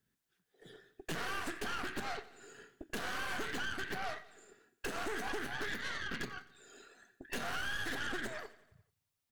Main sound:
cough